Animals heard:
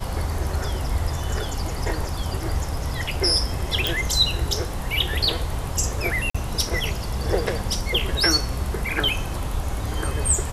Gray Catbird